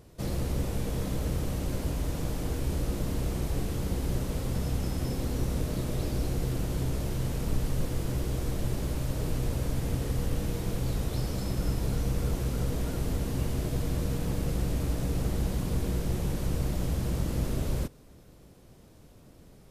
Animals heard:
Black-throated Green Warbler, Magnolia Warbler